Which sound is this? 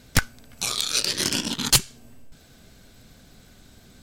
Sound of metal Spam can being opened. Similar to the sound of a can of sardines being opened.